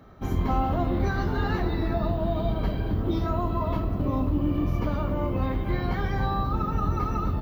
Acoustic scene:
car